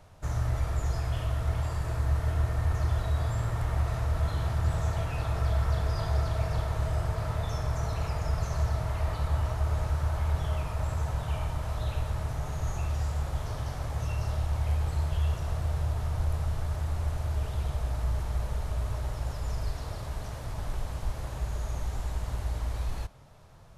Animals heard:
Gray Catbird, Ovenbird, Yellow Warbler